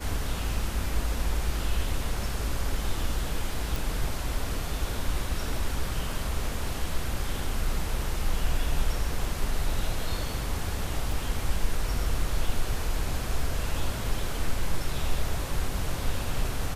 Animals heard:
Eastern Wood pewee, Red-eyed Vireo